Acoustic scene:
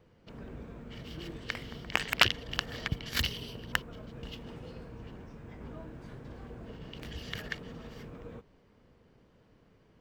crowded indoor